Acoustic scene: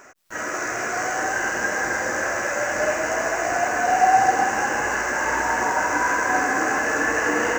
subway